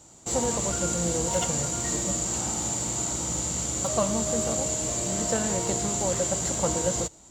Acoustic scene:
cafe